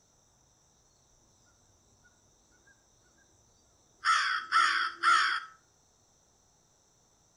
A single crow cawing at dawn.
bird, field-recording, field, animal, crow, nature